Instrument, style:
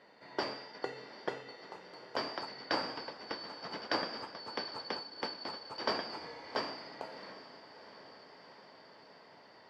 drum kit, rock